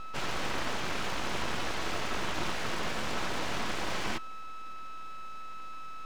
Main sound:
fan